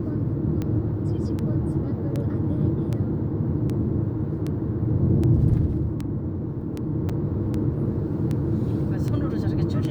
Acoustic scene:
car